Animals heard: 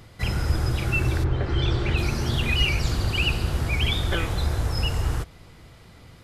American Crow, American Robin, Common Yellowthroat, Eastern Towhee